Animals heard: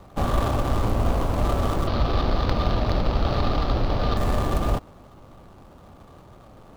Canada Goose